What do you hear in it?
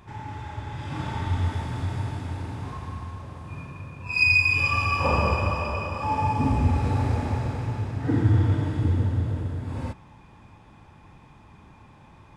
Drone Dark Ambient Horror
creaking drawer with reverb FX Chain